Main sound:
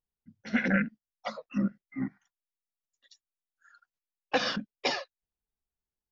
cough